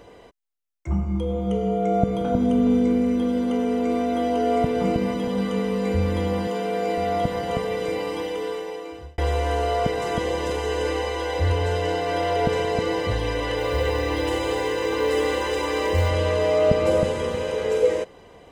Peaceful Ambiance Theme 2
A calm but a bit mysterious background ambiance music.
Hifi, suitable for professional use.
violins, song, ambient